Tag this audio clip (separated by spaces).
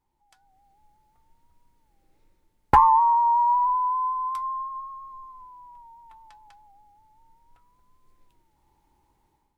Saw Hand not-bowed slow-attack